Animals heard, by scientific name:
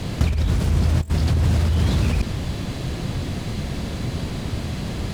Pholidoptera femorata